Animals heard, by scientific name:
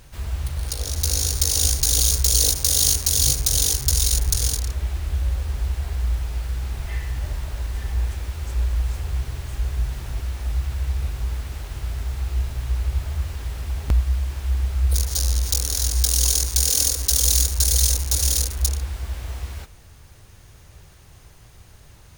Chorthippus mollis